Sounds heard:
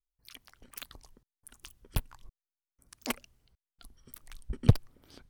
chewing and mastication